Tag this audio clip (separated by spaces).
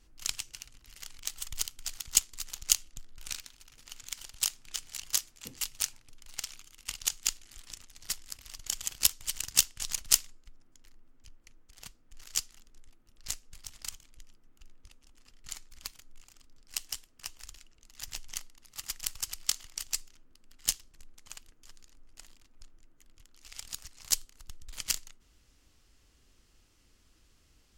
Rubiks Rubikscube Cube Crunch Click Puzzel